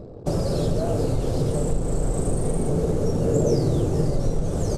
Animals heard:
Rufous-collared Sparrow, Yellow-faced Grassquit